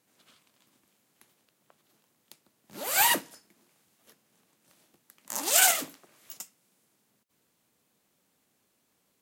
I recorded using a Zoom H6 with an XY mic and foam screen and tripod. I recorded various zip sounds at a slow pace and then fast pace in front of the mic. The first zip is from a jacket, the second is a travel bag, and the third is from a pencil case. Recorded for a school project for a SFX library.
down, OWI, up, zips